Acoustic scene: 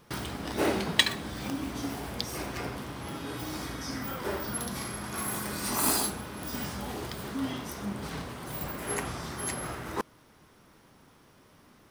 restaurant